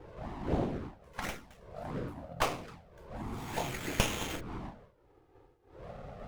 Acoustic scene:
restroom